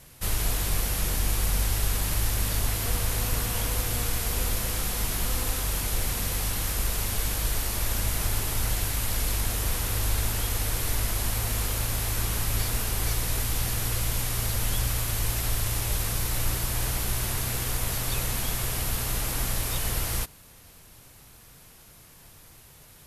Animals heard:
Hawaii Amakihi